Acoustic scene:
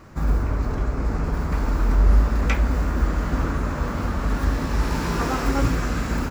bus